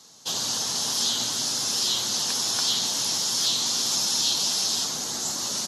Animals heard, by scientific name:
Neotibicen pruinosus